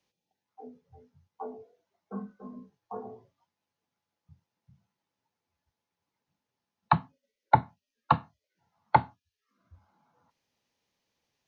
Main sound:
cough